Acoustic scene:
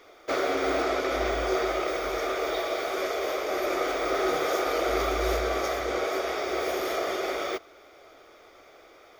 bus